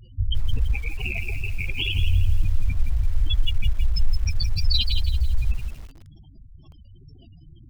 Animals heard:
Ovenbird, Red-eyed Vireo